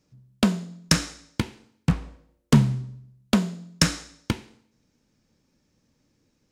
congas, ethnic drums, grooves